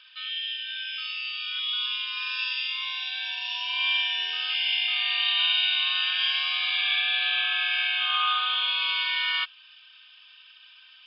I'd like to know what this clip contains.
scream conv plst spear1
high, chimes, processed, ligeti, pitched, fx